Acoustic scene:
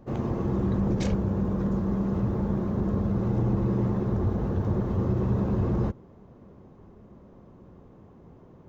car